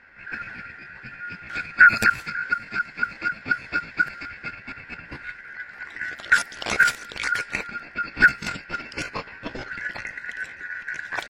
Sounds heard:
dog, domestic animals and pets, animal